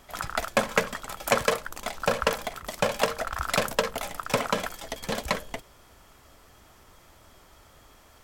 shedDrips2Loop
snow-melt on a shed roof, drips from gutter falling onto old rusting car parts. this is a section from shedDrips2 which forms an interesting rhythmic loop.
recorded at kyrkö mosse, an old car graveyard in the forest, near ryd, sweden.
drip, drips, loop, metal, rhythm, rhythmic, water